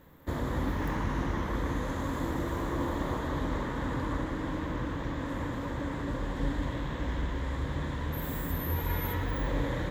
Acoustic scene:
street